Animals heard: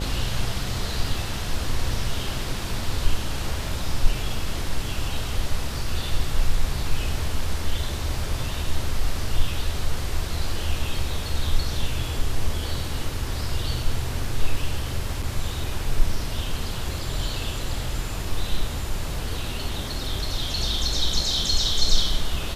Ovenbird, Red-eyed Vireo